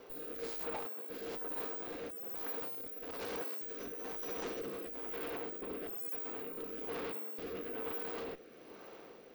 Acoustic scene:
bus